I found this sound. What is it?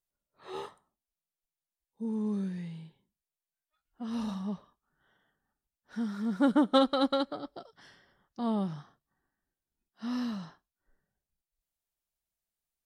AS000834 awe
voice of user AS000834
astonishment, female, wordless, vocal, human, awe, wonderment, amazement, wonder, voice, woman